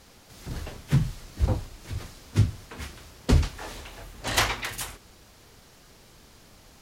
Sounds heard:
footsteps, window open close